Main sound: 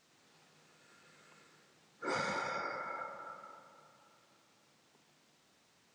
sigh